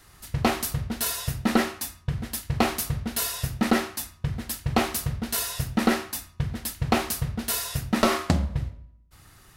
A drum beat with syncopated hihat pattern. Compressed.